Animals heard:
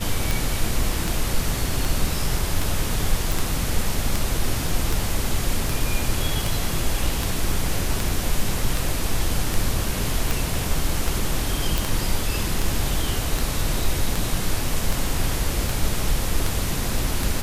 American Robin, Black-capped Chickadee, Black-throated Green Warbler, Hermit Thrush